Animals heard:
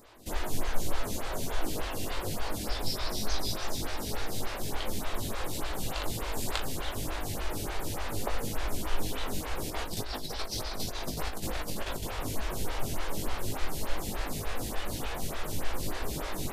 Black-and-white Warbler, Chestnut-sided Warbler, Eastern Wood pewee